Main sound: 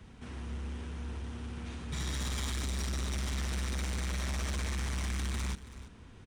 jackhammer